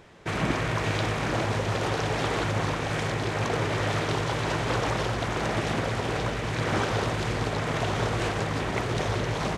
ferry Kamenari Lepetane 08.05.16
08.05.2016: short journey through the ferry from Lepetane to Kamenari. Recorder marantz pmd661 mkii + shure vp88 (no processing).